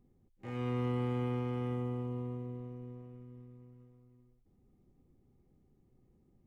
Cello - C3 - bad-dynamics
Part of the Good-sounds dataset of monophonic instrumental sounds.
instrument::cello
note::C
octave::3
midi note::36
good-sounds-id::4344
Intentionally played as an example of bad-dynamics
C3, cello, good-sounds, multisample, neumann-U87, single-note